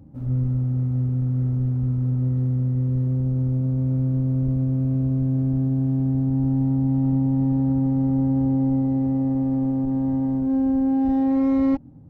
tone rises then distorts (more slowly).